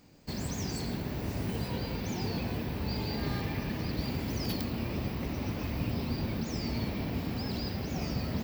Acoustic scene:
park